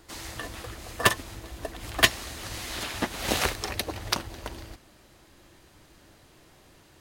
Loading side by side 3
Sounds taken from a shooter loading his side-by-side before the shoot begins.
cartridge, cartridges, clothing, gun, gun-sleeve, loading, over-and-under, pheasants, rustling, season, shells, shooting, shot, shotgun, side-by-side, sleeve